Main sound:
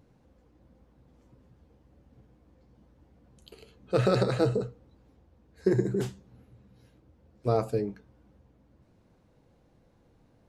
laughter